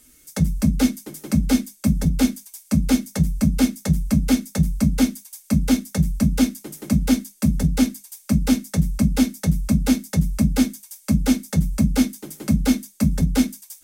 dnb-drums-172-01
172, 172bpm, bpm, dnb, drum, drumnbass, drums